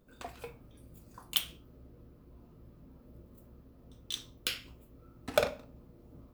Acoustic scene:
restroom